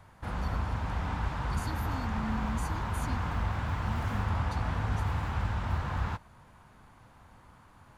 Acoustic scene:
car